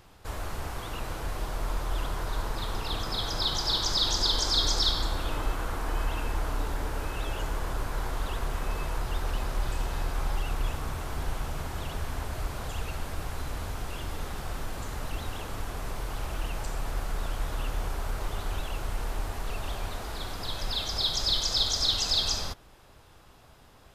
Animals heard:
Ovenbird, Red-breasted Nuthatch, Red-eyed Vireo